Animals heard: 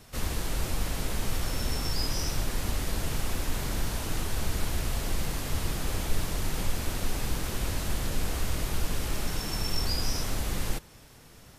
Black-throated Green Warbler